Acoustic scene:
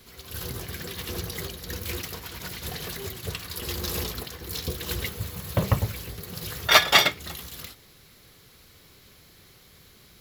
kitchen